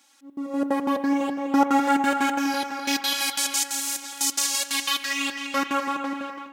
6 ca dnb layers
These are 175 bpm synth layers background music could be brought forward in your mix and used as a synth lead could be used with drum and bass.
techno, electronic, dance, drum, trance, fx, atmosphere, loop, music, layers, electro, rave, sound, house, club, beat, synth, bass, effect